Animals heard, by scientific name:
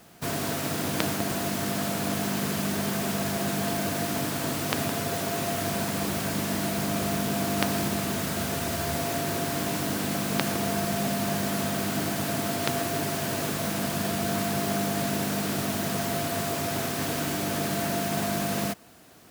Leptophyes boscii